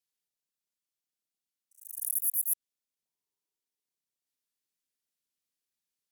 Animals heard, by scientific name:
Callicrania ramburii